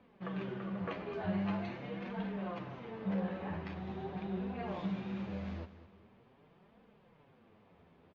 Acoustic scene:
restaurant